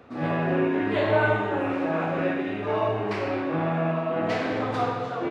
Łódzki Dom Kultury próba chóru 20.09.2018
20.09.2019: corridor in Łódźki Dom Kultury (Cultural Center in Łódź). The rehearsal of the local vocal band.
Cultural-Center, Poland, Polish, singing, song